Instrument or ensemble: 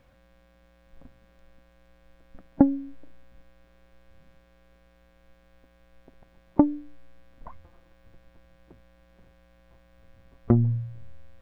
electric guitar